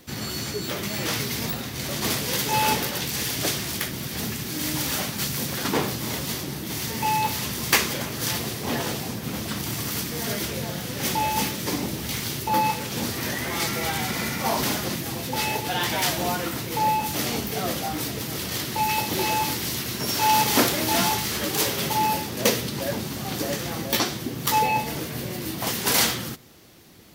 Bustling grocery store checkout
This is a mono recording of a busy checkout section of a supermarket here in the Midwest.
store, busy, supermarket, checkout, grocery, din, shop, cash, register, shopping, cash-register